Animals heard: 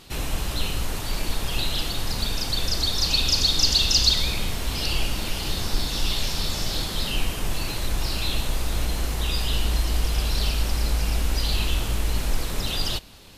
Ovenbird, Red-eyed Vireo, Scarlet Tanager